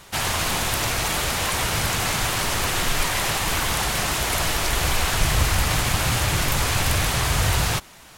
Summerstorm Munich2 LR
Awaken by a summerstorm at 5 in the morning -- I used the opportunity to record some nice rain with thunders in the back...Hope it is useful. Adapted the controllers sometimes in beetween - so listen carefully and don't be surprised by some volumeshifts...
Donner, field-recording, film, noir, normal, rain, rainstorm, Regen, Sommergewitter, Summerstorm, thunder, thunderstorm